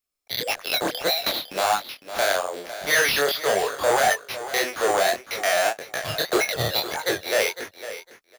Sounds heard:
speech, human voice